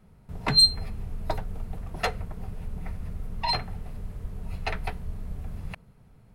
Squeaking Bolt 2
Just squeaking bolt. Nocing special
clang, steel, iron, metal, bolt, metallic, squeak